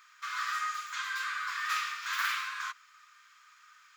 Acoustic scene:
cafe